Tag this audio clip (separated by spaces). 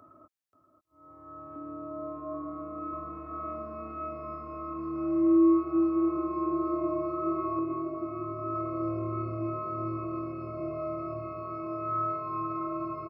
Zebra glassy metallic synthesized soundscape